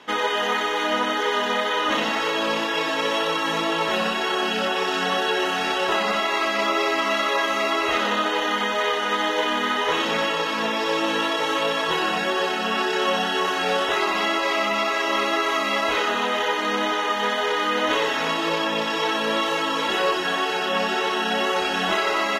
Kazoo synth loop 002 wet 120 bpm version 2
loop, 120, synthetyzer, bpm, 120bpm, kazoo, synth